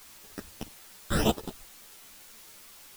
Fumbly Gun Reload
A friend of mines donated some samples to me which contained metallic tones and clacking elements. I decided to fashion them into a reloading gun sound.
guns, clacking